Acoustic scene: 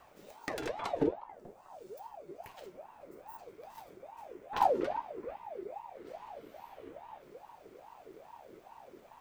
kitchen